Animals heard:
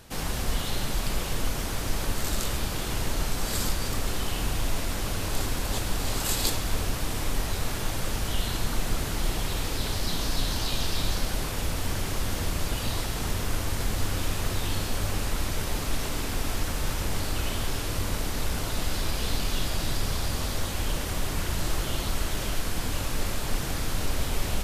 Ovenbird